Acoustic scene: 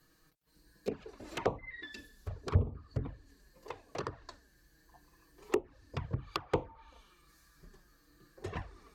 kitchen